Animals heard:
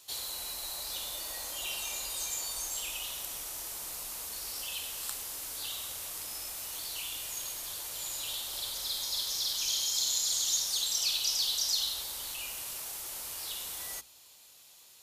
Black-capped Chickadee, Blackburnian Warbler, Hermit Thrush, Ovenbird, Red-eyed Vireo, Winter Wren